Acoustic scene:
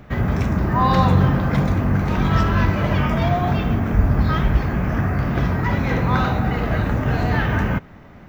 park